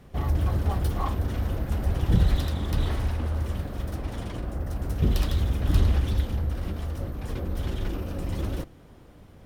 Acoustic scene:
bus